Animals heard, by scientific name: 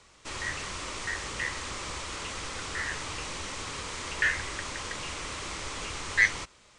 Boana bischoffi